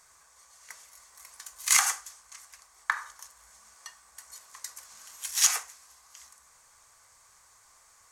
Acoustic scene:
kitchen